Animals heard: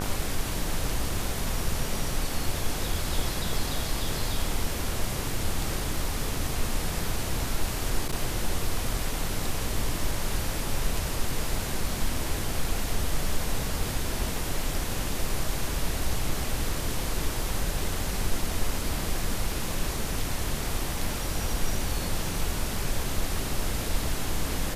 Black-throated Green Warbler, Ovenbird